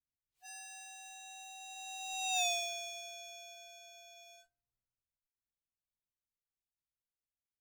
Guitar Pitch Pipe, E-flat4
Raw audio of a single note from a guitar pitch pipe. Some of the notes have been re-pitched in order to complete a full 2 octaves of samples.
An example of how you might credit is by putting this in the description/credits:
The sound was recorded using a "H1 Zoom V2 recorder" on 17th September 2016.